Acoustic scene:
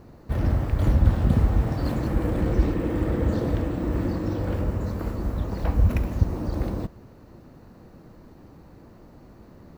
residential area